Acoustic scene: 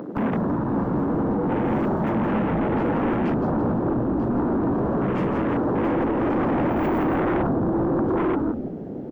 elevator